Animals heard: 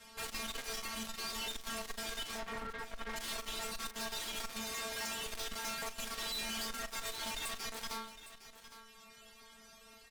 Red-eyed Vireo